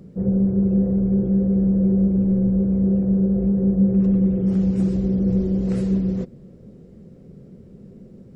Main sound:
wind